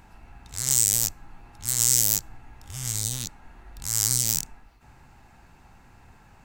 whisk handle - toothpick
scraped the edge of a metal whisk with a wooden toothpick: four times in one direction, four times in the other direction.
toothpick, scraped, scraping, MTC500-M002-s14, rubbing, whisk